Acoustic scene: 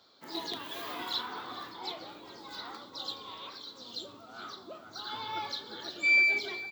residential area